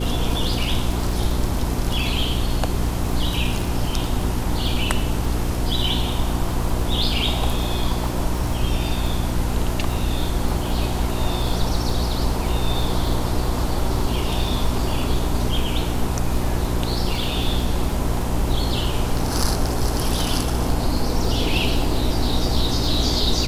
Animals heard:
American Redstart, Blue Jay, Ovenbird, Red-eyed Vireo